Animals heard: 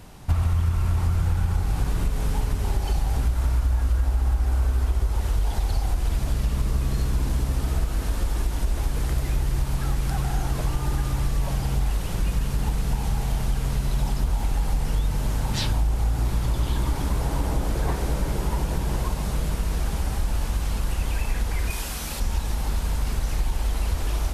Northern Puffback